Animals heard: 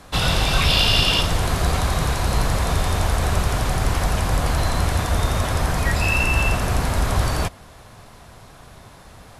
Black-capped Chickadee, Red-winged Blackbird